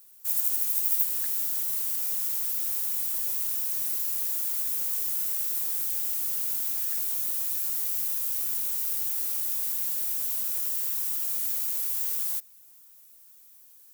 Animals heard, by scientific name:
Omocestus bolivari